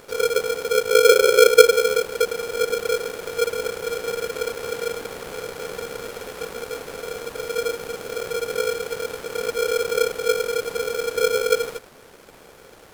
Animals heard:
Black-throated Green Warbler